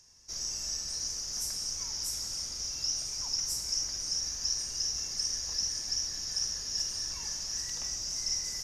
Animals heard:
Barred Forest-Falcon, Black-faced Antthrush, Buff-throated Woodcreeper